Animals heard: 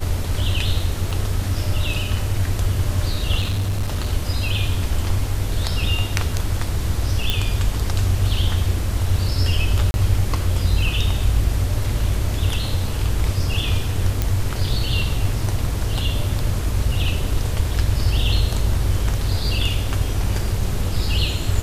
Black-and-white Warbler, Red-eyed Vireo